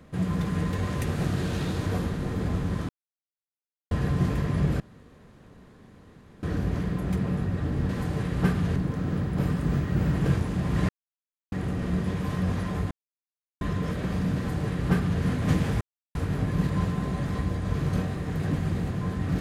blue tram 1
Riding "blue tramway" old tram in Barcelona, Spain. Recorded with Zoom H4.
You can find also part II-blue_tram_2, made at the same day.
city, field-recording, traffic, tram